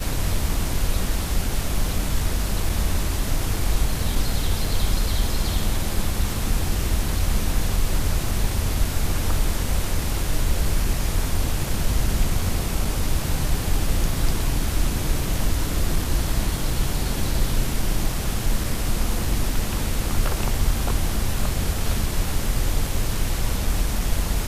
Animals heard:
Ovenbird